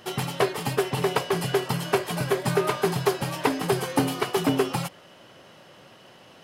traditional moroccan music
Young guys performing traditional songs on roof-terras in Morocco, in a surf town near the beach
eastern, folk, folklore, improvisation, moroccan, music, performance, traditional